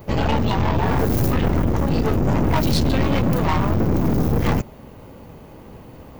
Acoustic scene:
subway